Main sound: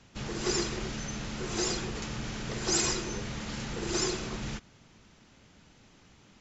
slide rail